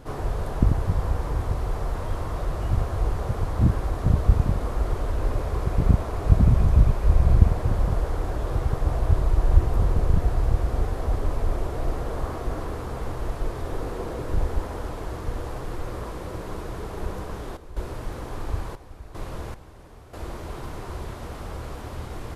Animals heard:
Northern Cardinal